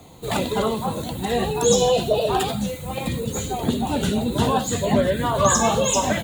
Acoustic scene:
park